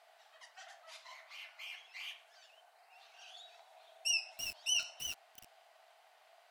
Parrots Lorikeets
The (noisy) sound of a couple of Rainbow Lorikeets (Trichoglossus haematodus) eating sunflower seeds from a feeder hung in a tree in my back yard. They were fending off some Rosella parrots who got there first. So these are the territorial/aggressive sounds of the Lorikeet, not much different from the happy/friendly Lorikeet :)
trichoglossus-haematodus, noisy, bird, h-moluccanus-subspecies, screech, avian, australian, squak, t, lorikeet, parrot